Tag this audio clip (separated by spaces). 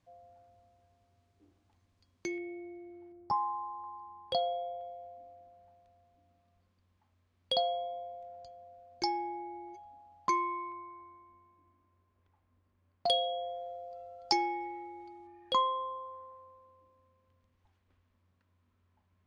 thumb-piano plucked tone kalimba african musical-instruments